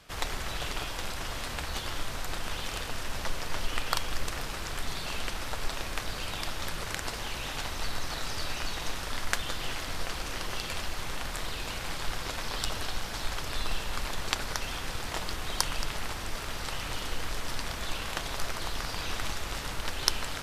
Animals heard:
Ovenbird, Red-eyed Vireo